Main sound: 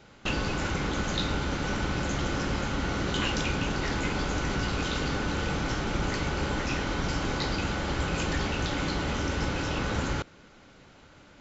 pump